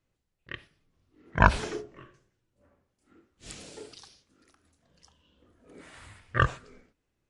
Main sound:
pig oink